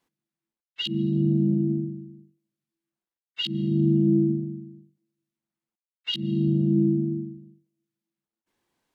UI 6-18 Confusion blip(TmStrtch,multiprocessing)
Sounding commands, select, actions, alarms, confirmations, etc. Perhaps it will be useful for you. Enjoy it. If it does not bother you, share links to your work where this sound was used.
screen, beep, confirm, menu, blip, film, application, fx, select, sfx, signal, alert, switch, computer, GUI, interface, bleep, typing, effect, click, game, alarm, option, gadjet, cinematic, keystroke, button, command, UI